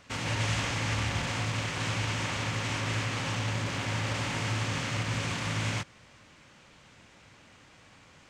My older brother gave me a bunch of cassette tapes last year because he was moving. One was marked "F-101 STARTUP" and I was eager to hear it, knowing he had served in the American airforce in the late 1960's.
I was astonished to hear that it was a stereo recording. It was probably recorded via two Sony MTL F-96 Dynamic mics into a Panasonic "Compact Cassette" recorder.
There are all the low fidelity and dropout issues of cassette tape, but the stereo field is amazing. It sounds as though he simply pointed the mics in opposite directions.
You will hear some terrific white noise, which I assume is some sort of starter, and then the jet engines kick in. They warm up for about 5 minutes, and then they are cranked up a bit and the plane moves off.
The recording was probably made at K.I. Sawyer AFB in upstate Michigan. Due to the extreme cold there my brother describes the noise made by the jet engines as "sounding like cloth tearing".
f-101, field-recording, jet, warm-up